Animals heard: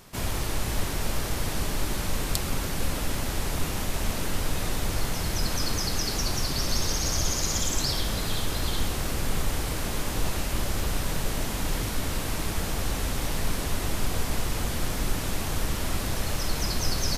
Nashville Warbler, Northern Parula, Ovenbird